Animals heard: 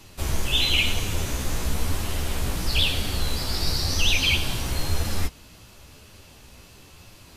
Black-throated Blue Warbler, Red-eyed Vireo